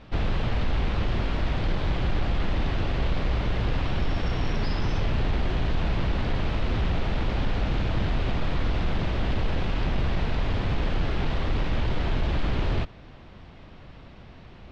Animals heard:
Black-throated Green Warbler